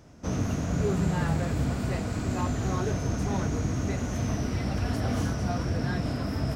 Recording made on 15th feb 2013, with Zoom H4n X/y 120º integrated mics.
Hi-pass filtered @ 80Hz. No more processing
Ambience from transit's interior from international flight to main building on Standsted Airport